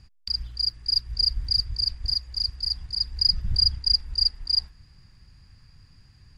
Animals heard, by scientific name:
Gryllus campestris